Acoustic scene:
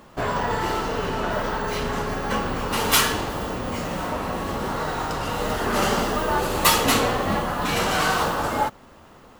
cafe